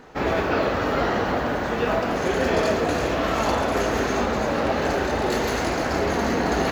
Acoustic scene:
crowded indoor